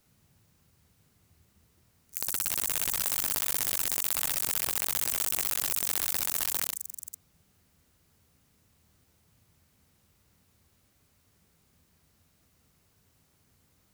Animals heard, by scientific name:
Conocephalus fuscus